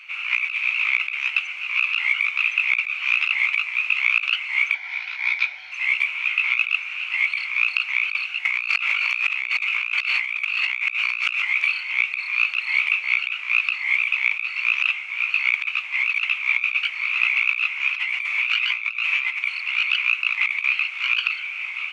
Aggressively (but effectively) EQ'd to remove a nearby gas generator. This is excerpt two of two.
crickets, frogs, night, stream, swamp